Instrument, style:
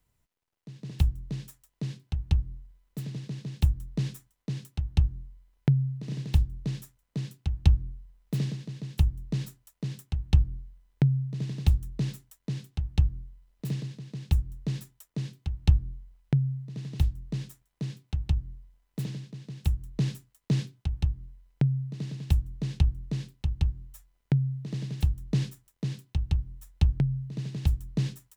drum kit, rock